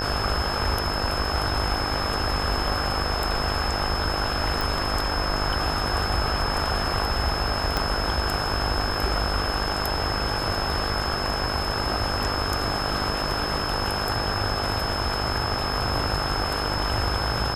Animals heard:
Blue Jay